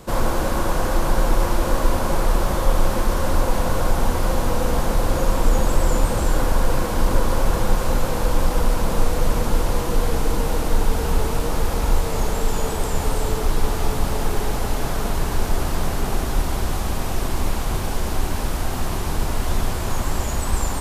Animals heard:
Blackburnian Warbler